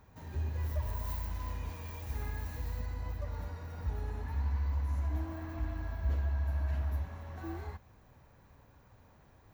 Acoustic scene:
car